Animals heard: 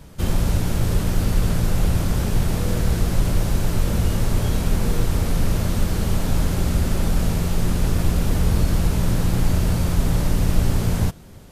Black-throated Green Warbler